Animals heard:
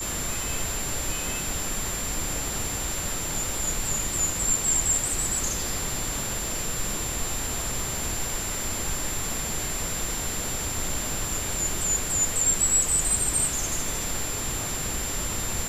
Golden-crowned Kinglet, Mountain Chickadee, Red-breasted Nuthatch